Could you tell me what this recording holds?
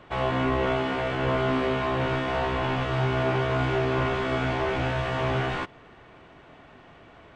THE REAL VIRUS 07 - GIGANTIC - C3
Big full pad sound. Nice evolution within the sound. All done on my Virus TI. Sequencing done within Cubase 5, audio editing within Wavelab 6.
pad, multisample